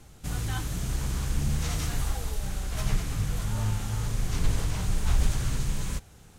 RDJ-Bus01
Interior of the bus nr.33 in Niteroi, Brazil. Few stops, crowd of people, traffic, creaking. Recorded with DIY binaural glasses and Nagra Ares-P.